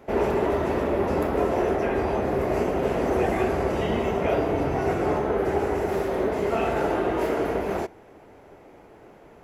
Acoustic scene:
subway station